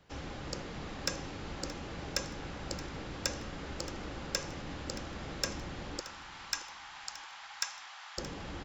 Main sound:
valve